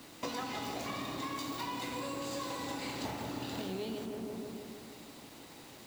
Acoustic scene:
cafe